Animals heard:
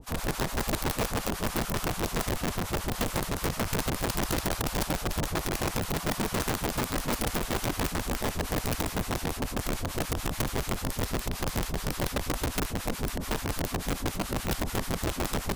Dark-eyed Junco